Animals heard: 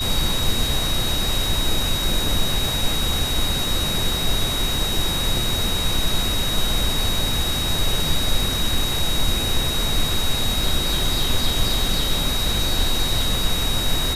Ovenbird